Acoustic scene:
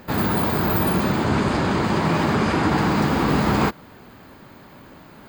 street